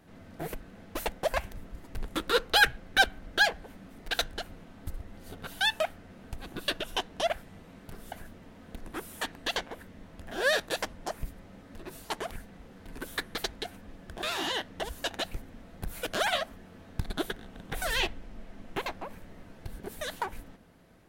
Rubber Squeak!
Sliding my hand across a rubber surface to create squeaking. Recorded using an AKG Perception 120 in my home studio.
rubber, slipping, squeaking, slide, slip, squeak